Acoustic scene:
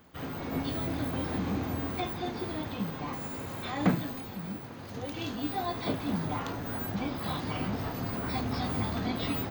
bus